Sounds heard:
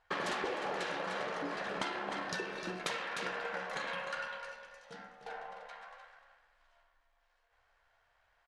crushing